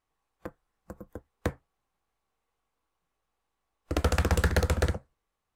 Hits on the table
Just me hitting the table.
bang, blow, hits